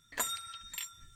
Blizzard Bells
Santa's in a blizzard in the North Pole! But you can still hear his bells! These bells were recorded on a windy day in the suburbs of Michigan. These are your typical bronze bells being slammed against a glass window on a door as the door was being shut.